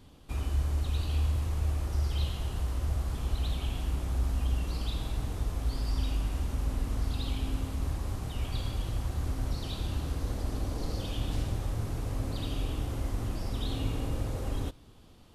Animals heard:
Red-eyed Vireo